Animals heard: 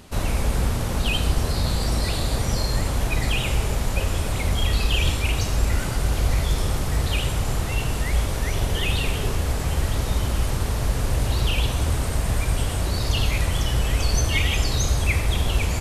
Common Yellowthroat, Gray Catbird, Red-eyed Vireo